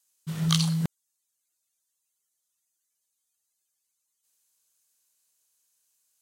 bottle pipe 02
sound of an air blown into bottle
air, bottle, flute